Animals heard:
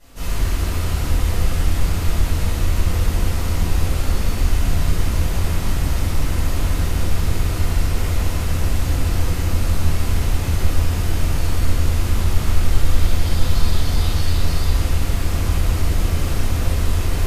Black-throated Green Warbler, Ovenbird